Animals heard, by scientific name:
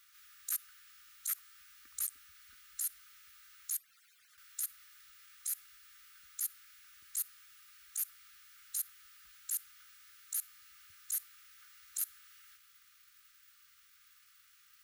Eupholidoptera uvarovi